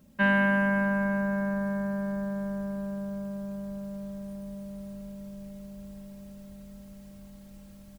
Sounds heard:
acoustic guitar, guitar, plucked string instrument, musical instrument, music